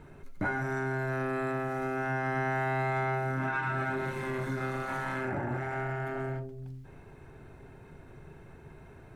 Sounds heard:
bowed string instrument, musical instrument, music